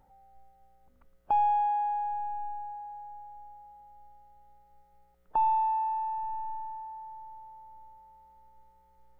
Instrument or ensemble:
electric guitar